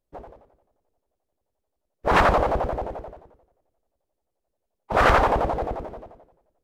f Synth Wind Whoosh 3
Wind whooshes whoosh swoosh Gust
whoosh, whooshes, swoosh, Wind, Gust